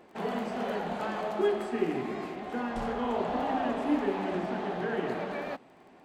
Ice hockey match announcement and crowd sounds
Announcements and audience sounds at an ice hockey match in the Joe Louis Arena, Detroit. With incidental music. Recorded from high up at the back of the arena seating.